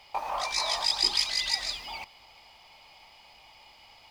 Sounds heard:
bird, wild animals, animal